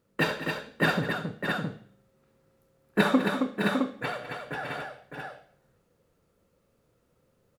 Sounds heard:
cough, respiratory sounds